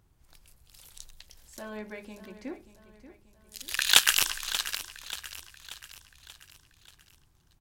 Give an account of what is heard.
Celery braking with condenser mic in studio